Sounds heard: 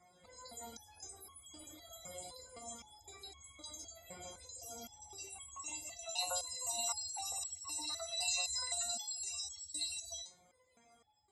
frying (food), domestic sounds and home sounds